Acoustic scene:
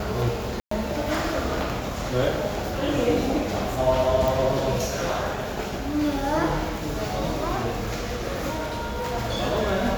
crowded indoor